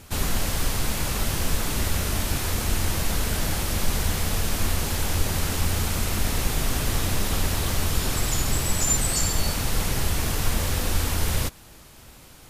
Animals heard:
Black-throated Green Warbler, Blackburnian Warbler